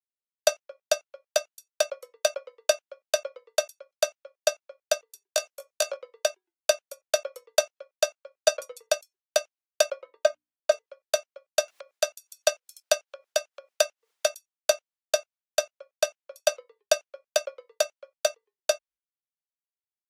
135-more cowbell
A bunch of Cowbells and 1 Cow Bell etc..
bell, cow, cowbell, loop